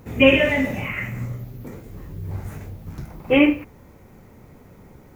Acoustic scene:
elevator